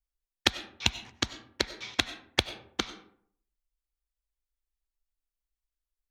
This sound could be some shambling animal like a penguin. Enjoy.
toddle, paddle, wauchle